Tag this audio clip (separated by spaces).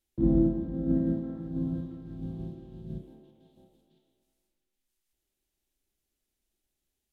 audio Dub electronic electronica live music one production sample samples shot stab stabs synth